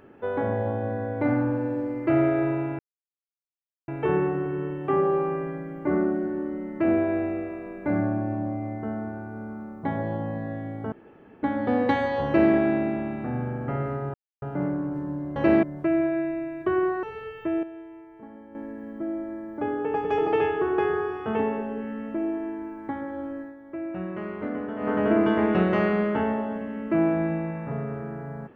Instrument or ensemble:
solo piano